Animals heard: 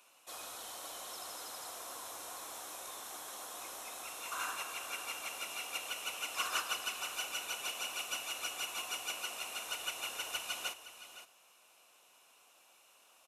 Northern Flicker, Red-bellied Woodpecker